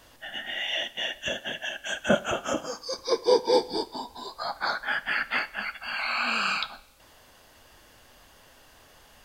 Evil laugh 07 - Gen 4
New laughs for this years Halloween!
Halloween, evil